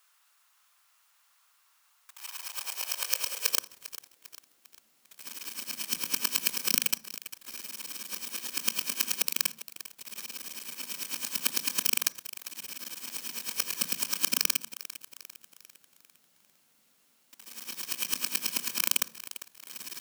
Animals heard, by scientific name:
Parnassiana tymphrestos